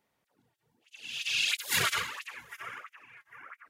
A "transition noise" used between sound clips in a radio promo. This is actually just a sound made with my mouth that has been distorted and phased.